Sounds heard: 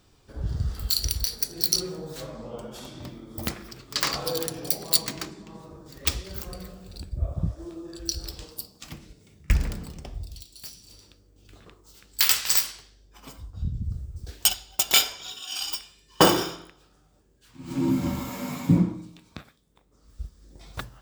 cutlery dishes, door open close, footsteps, keychain